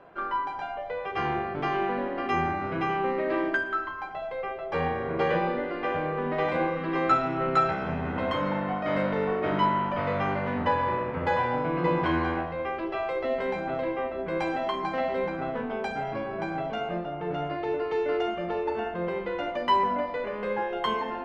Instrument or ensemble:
solo piano